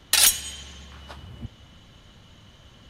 Sword Slice 13
Thirteenth recording of sword in large enclosed space slicing through body or against another metal weapon.
sword, slash, sword-slash, movie, slice, foley